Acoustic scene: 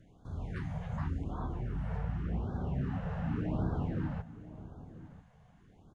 bus